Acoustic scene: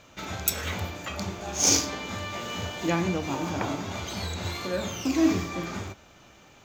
restaurant